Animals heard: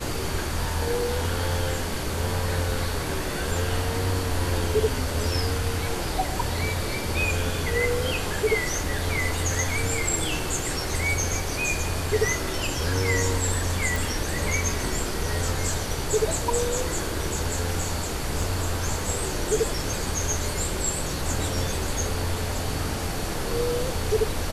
Andean Motmot, White-tipped Dove, Yellow-backed Oriole, unidentified bird